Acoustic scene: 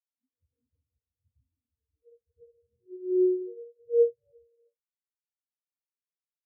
crowded indoor